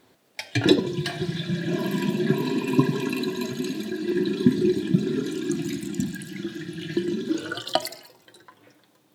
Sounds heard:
liquid